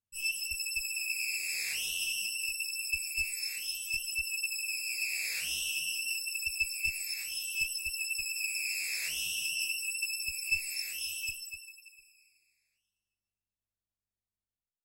Dirty Phaser - E7
This is a sample from my Q Rack hardware synth. It is part of the "Q multi 008: Dirty Phaser" sample pack. The sound is on the key in the name of the file. A hard lead sound with added harshness using a phaser effect.